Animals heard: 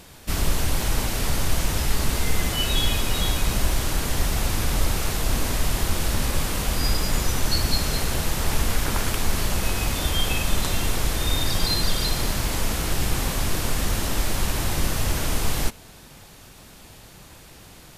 Hermit Thrush, Unknown